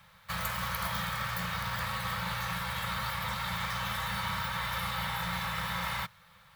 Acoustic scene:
restroom